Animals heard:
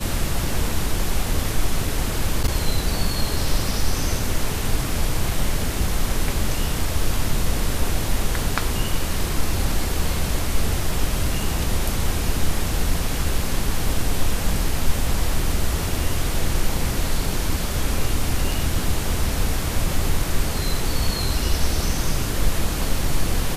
Black-throated Blue Warbler